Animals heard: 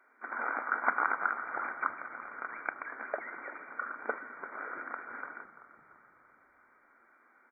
Apapane, Iiwi